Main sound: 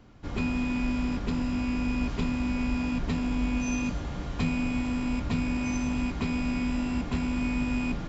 slide rail